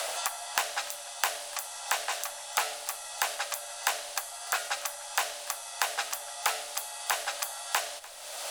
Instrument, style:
drum kit, rock